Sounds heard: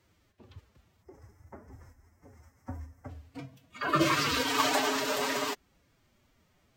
footsteps, toilet flushing